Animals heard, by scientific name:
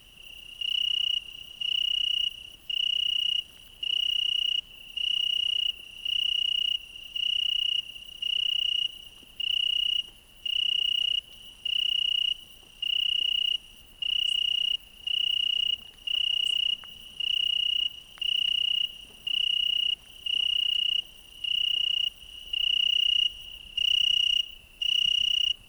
Oecanthus pellucens